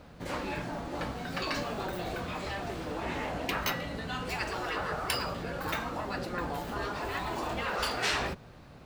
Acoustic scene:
restaurant